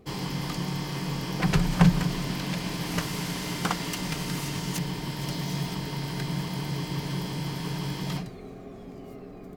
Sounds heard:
printer, mechanisms